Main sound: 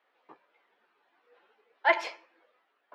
sneeze